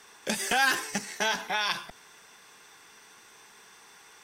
147 IDK laugh rythm 01
mikeb vocals laughing
mikeb, vocals